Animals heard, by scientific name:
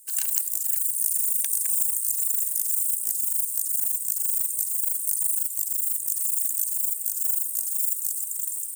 Stauroderus scalaris